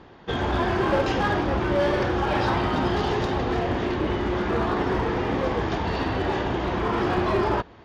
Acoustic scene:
crowded indoor